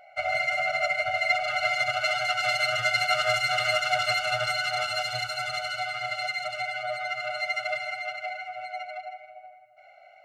stereo feedback drone for cinematic use
illbient, fx, synth, texture, movie, scary, sci-fi, horror, suspence, ambient, suspense, drama, film, filter, synthesizer, pad, fear, effect, monster, drone, soundesign, soundtrack, feedback, alien, terror, spooky, dark, bakground, ambience, creepy